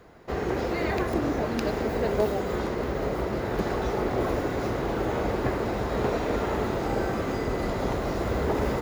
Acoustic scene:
crowded indoor